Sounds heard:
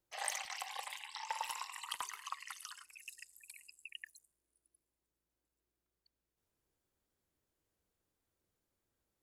water, liquid